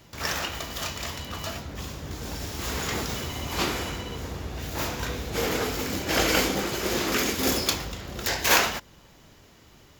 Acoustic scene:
residential area